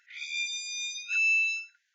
A squeezing door